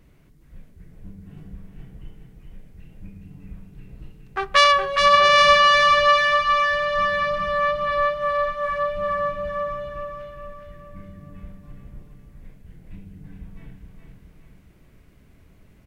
This sample was made by friend of mine, trumpet player Andrej, in one of our session.
improvised, jazz, nature, trumpet